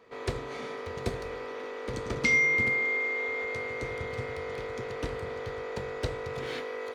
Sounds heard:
coffee machine, keyboard typing, phone ringing